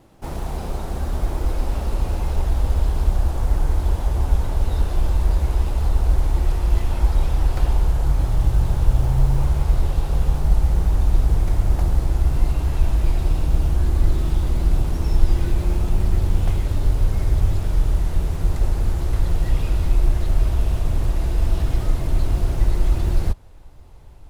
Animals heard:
Red-winged Blackbird